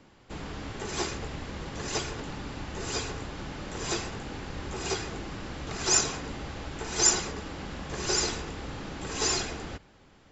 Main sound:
slide rail